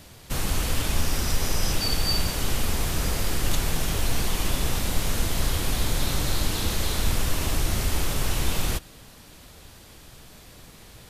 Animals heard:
Black-throated Green Warbler, Ovenbird